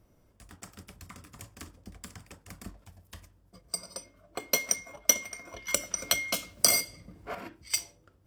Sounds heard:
cutlery dishes, keyboard typing